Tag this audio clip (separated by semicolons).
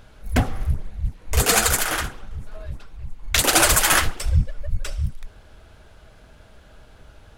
fence; keys; laser; percussion; shoot